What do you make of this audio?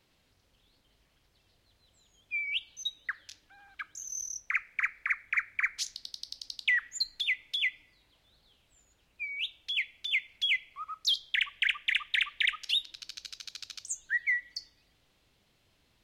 Satakieli laulaa / Nightingale, song, thrush nightingale singing in the morning
Satakielen innokasta laulua aamulla. Taustalla hyvin vaimeita muita lintuja.
Paikka/Place: Suomi / Finland / Parikkala, Siikalahti
Aika/Date: 31.05.1978
Finnish-Broadcasting-Company, Linnut, Nature, Nightingale, Soundfx, Suomi, Tehosteet, Yle